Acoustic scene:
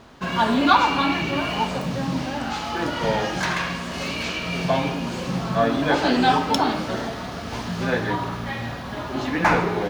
crowded indoor